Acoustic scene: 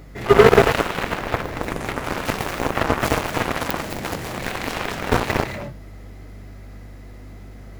crowded indoor